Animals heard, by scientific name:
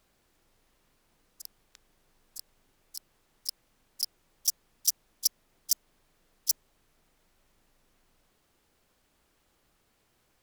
Eupholidoptera smyrnensis